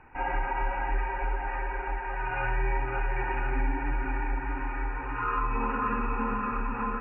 This sample is part of the "Space Machine" sample pack. 2 minutes of pure ambient deep space atmosphere. This one is more dark: lower frequencies and quite industrial.